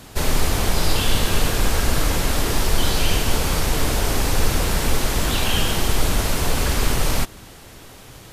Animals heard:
Red-eyed Vireo